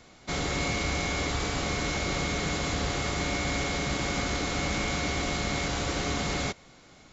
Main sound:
pump